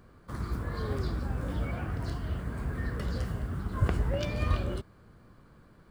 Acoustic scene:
park